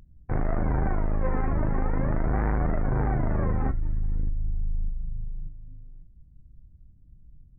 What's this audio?
THE REAL VIRUS 12 - FUZZBAZZPHLANGE -G#0
This is a fuzzy bass sound with some flanging. All done on my Virus TI. Sequencing done within Cubase 5, audio editing within Wavelab 6.
bass, flange, lead, multisample